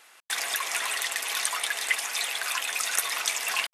JBF Water through Fish Filter2
water fish filter